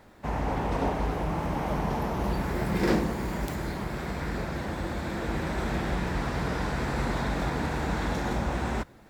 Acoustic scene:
street